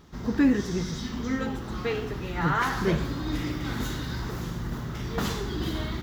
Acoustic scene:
restaurant